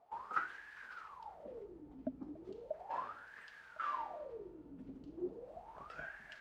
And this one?
girl scream frank
girl, scared